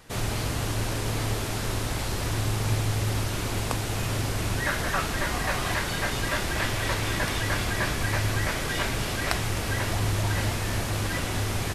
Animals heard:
Colombian Chachalaca